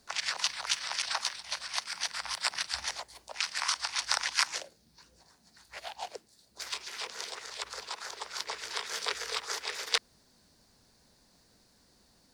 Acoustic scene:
restroom